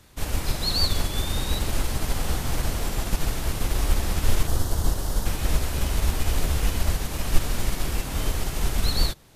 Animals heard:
Eastern Wood pewee